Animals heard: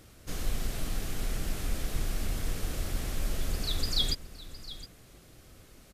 Ovenbird